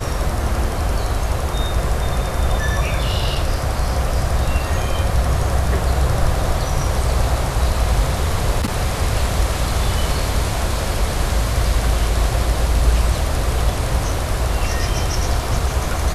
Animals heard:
Red-winged Blackbird, Song Sparrow, Wood Thrush, unidentified bird